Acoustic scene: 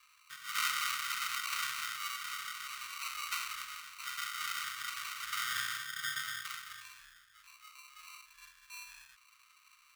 elevator